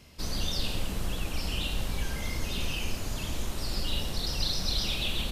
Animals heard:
Blackburnian Warbler, Chestnut-sided Warbler, Mourning Warbler, Red-eyed Vireo, Wood Thrush